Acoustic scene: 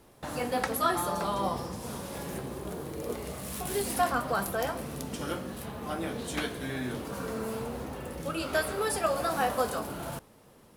cafe